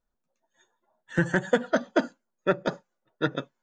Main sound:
laughter